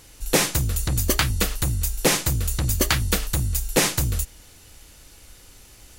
Hard aggressive drum-n-bass style beat. Has a fill in the fourth bar.
140bpm, beat, break, breakbeat, distorted, drum, hard, loop, synth